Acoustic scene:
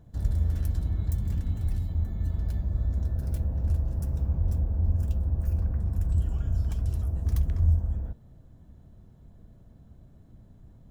car